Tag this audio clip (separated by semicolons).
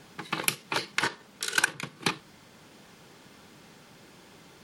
close-lid; lid; open-lid; radio; stereo